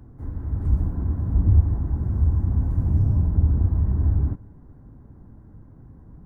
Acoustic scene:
car